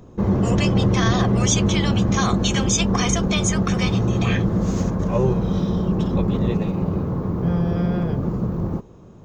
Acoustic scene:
car